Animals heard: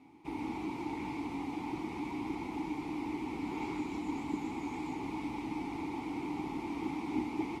Black-and-white Warbler